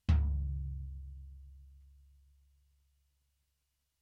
Dirty Tony's Tom 16'' 045
This is the Dirty Tony's Tom 16''. He recorded it at Johnny's studio, the only studio with a hole in the wall! It has been recorded with four mics, and this is the mix of all!
tom, pack, realistic, drumset, raw, dirty, punk, real, tonys, kit, set, drum, 16